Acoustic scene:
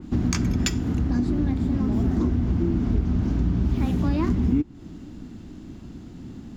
restaurant